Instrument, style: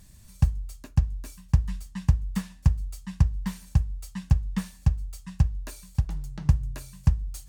drum kit, afrocuban